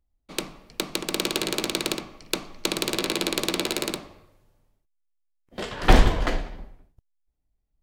Old Door
Sounds from an old creaky door.
closing, creak, creaking, creaky, door, hinge, hinges, squeak, squeaking, squeaky